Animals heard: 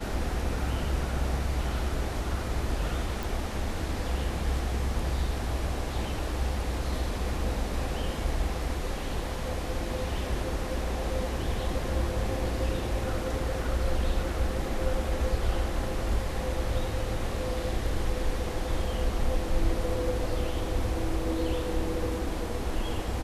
Red-eyed Vireo